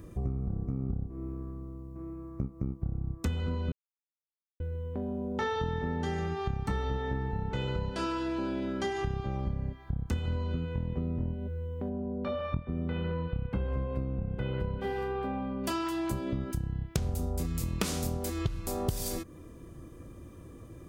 Bunny Hop
Dark but driving instrumental. Good for an outro, or documentary.